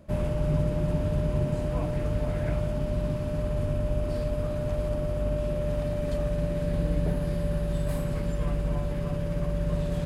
interior train underground metro subway enters station, bridge, cutting, tunnel
moving, above-ground, overground, subway, tunnel, travel, railway-bridge, rail-bridge, travelling, metro, cutting, light-rail, train, tube, station, interior, field-recording, underground